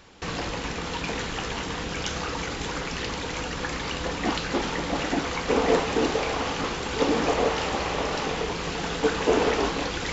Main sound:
pump